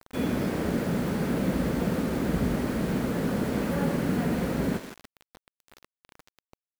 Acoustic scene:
subway station